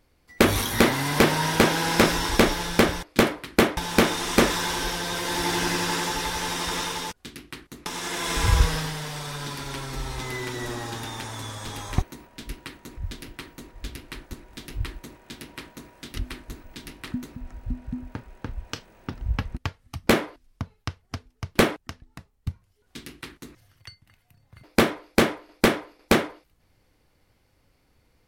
Sonicposcard LPFR Youenn Yann-Gaël Smahane
Here is a Postcard from students of La Poterie, Rennes in France.